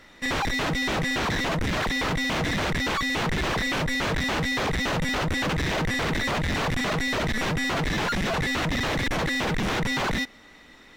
Glitch Beat 5
glitch, coleco, murderbreak, rythmic-distortion, circuit-bent, core, bending, just-plain-mental, experimental